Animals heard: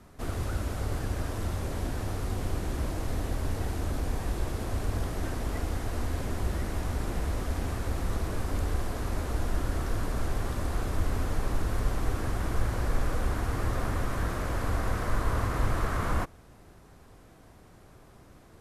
American Crow